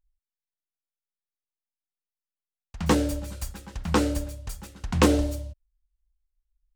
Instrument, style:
drum kit, neworleans